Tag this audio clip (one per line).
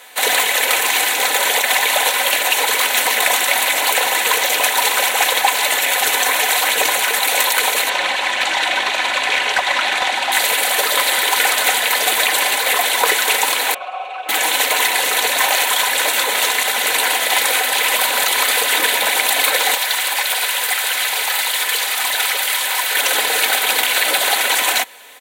forest
brook
flowing
water
creek